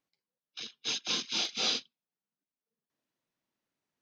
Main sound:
sniff